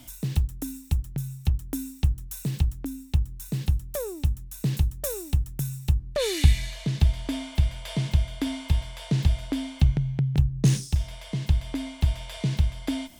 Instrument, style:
drum kit, afrocuban